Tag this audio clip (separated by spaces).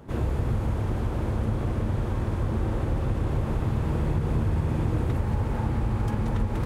Car Engine Transport Ride Interior Vehicle Travel Nissan Country Driving Micra Inside Road